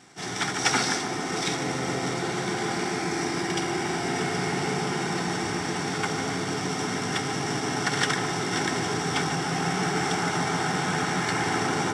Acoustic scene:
car